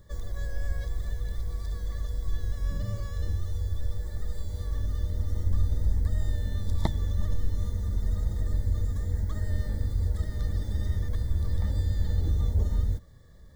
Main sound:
mosquito